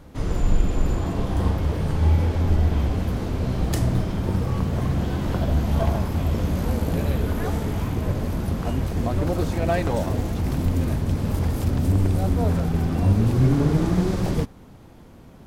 nakano station kitaguchi mae 120stereo
Plaza in front of a typical crowded Tokyo Station. I recorded this in the evening in front of Nakano Station's North Exit (in front of Nakano Broadway). Trains come and go and lots of people come in go for shopping and partying. I used a stereo pair of mics at 120 degrees.
night, train-station, japan, public-transportation